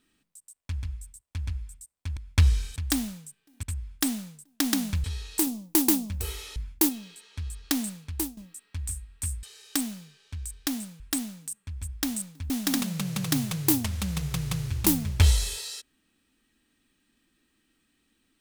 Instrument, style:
drum kit, rock